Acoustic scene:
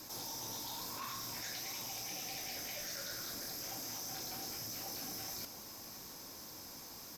restroom